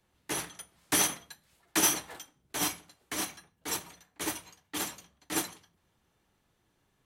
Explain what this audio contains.
Bucket Of Scrap Metal Rattles
Bang, Boom, Crash, Friction, Hit, Impact, Metal, Plastic, Smash, Steel, Tool, Tools